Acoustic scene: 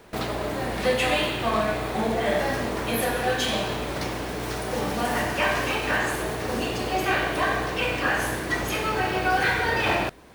subway station